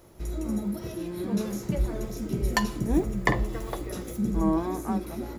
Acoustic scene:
restaurant